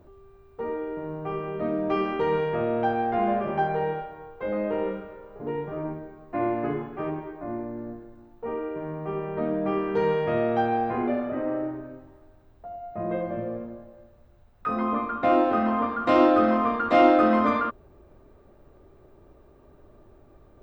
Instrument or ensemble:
solo piano